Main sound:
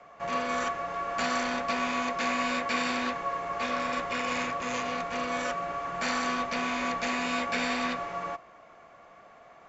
slide rail